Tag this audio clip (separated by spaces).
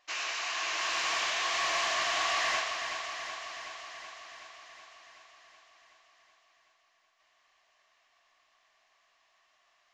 ZoomH2 Panner Slight Fader Effect Sweep